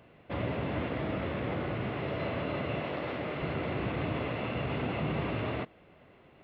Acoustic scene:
subway